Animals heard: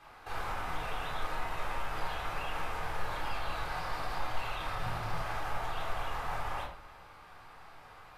Black-throated Blue Warbler, Red-breasted Nuthatch, Red-eyed Vireo